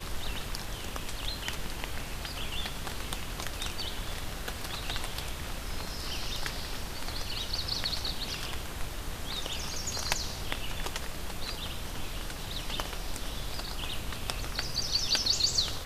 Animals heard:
Chestnut-sided Warbler, Red-eyed Vireo